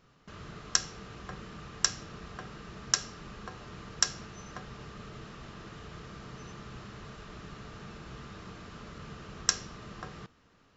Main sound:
valve